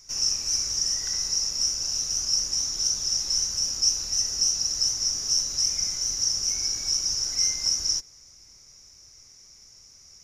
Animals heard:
Hauxwell's Thrush, Thrush-like Wren